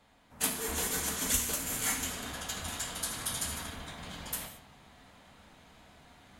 1970 VW Bug Engine Cranking 2
Using a Zoom H2n to record the sound of my 1970 VW Beetle as I started it. It hadn't been started in a couple of months and needed extra cranking.
Bug, Beetle, motor, starter, starting, engine, old, car, VW